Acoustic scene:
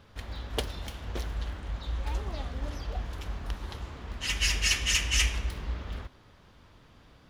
residential area